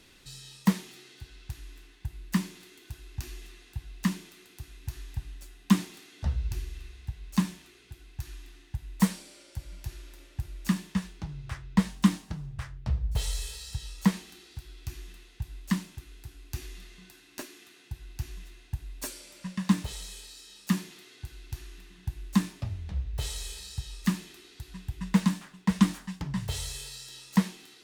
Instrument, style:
drum kit, blues